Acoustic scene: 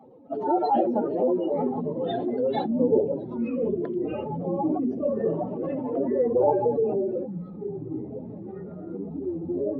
crowded indoor